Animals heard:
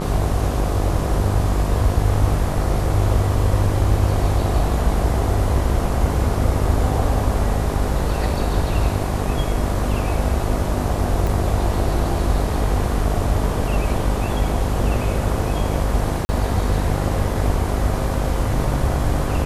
American Robin, unidentified bird